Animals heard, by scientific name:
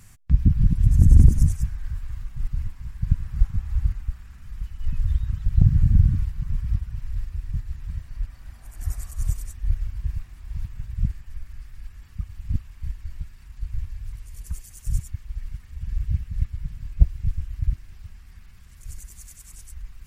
Pseudochorthippus parallelus